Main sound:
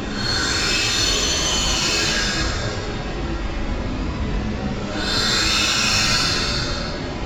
slide rail